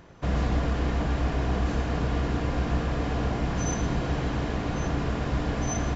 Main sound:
fan